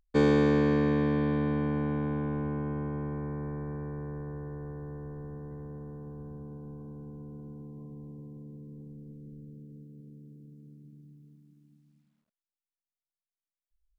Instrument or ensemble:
harpsichord